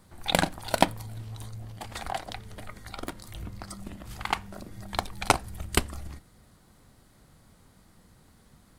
Dog eating and drinking - Tascam DR40
My dog drinking and eating dog food from her bowl. Close recording with Tascam DR-40.
dog, eating-dog, field-recording, bernese-mountain, dog-food